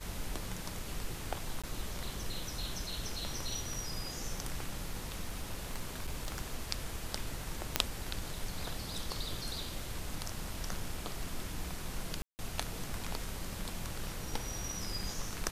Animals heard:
Black-throated Green Warbler, Ovenbird